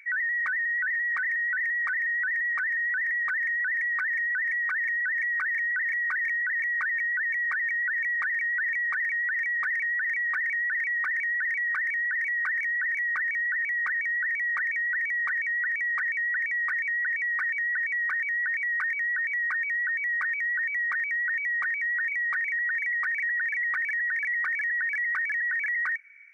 SSTV - Slow-scan television image. Original photo created by me, used MultiScan on Mac OS X via Soundflower to Audacity to convert image to Martin HQ1 SSTV format.